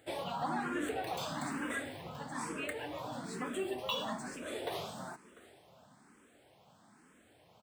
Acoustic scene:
restaurant